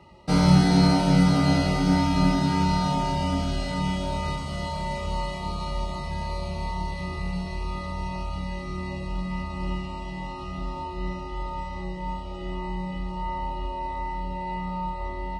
Level Up
My take on a level-up sound I remembered from the past should be like today. Recorded on a Zoom H2 of a large bell originally.